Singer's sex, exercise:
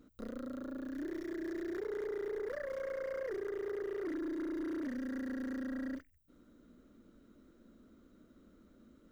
female, arpeggios